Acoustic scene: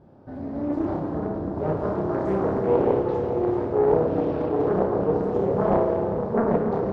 crowded indoor